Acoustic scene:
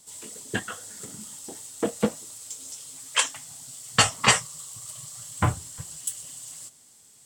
kitchen